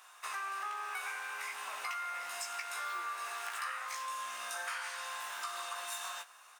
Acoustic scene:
cafe